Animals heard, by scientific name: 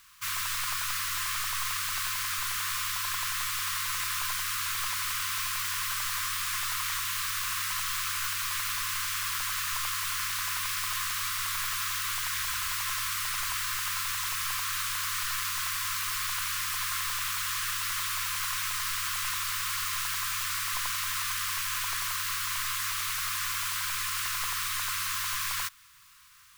Poecilimon sanctipauli